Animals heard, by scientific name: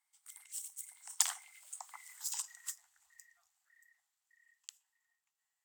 Oecanthus fultoni